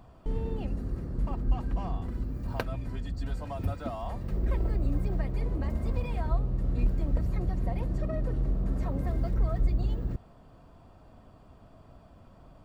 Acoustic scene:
car